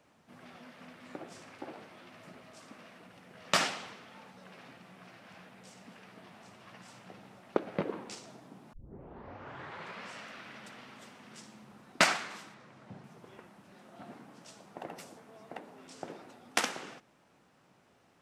Sorry, no cheering crowds. Just crowd chatter and fireworks outside recorded with my iPhone. Time recorded: ~9:00 PM. Just wanted to get some firework sounds. Happy new year from Hawaii.